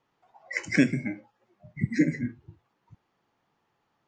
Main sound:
laughter